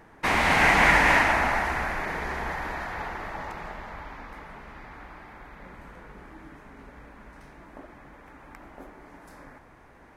a short recording of a fast moving train passing by a platform somewhere in england
announcement, automated, england, platform, railway, station, tannoy, train